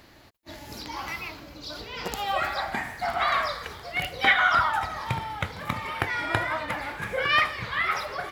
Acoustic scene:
park